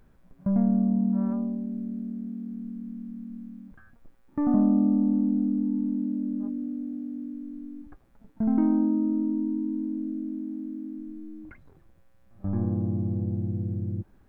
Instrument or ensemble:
electric guitar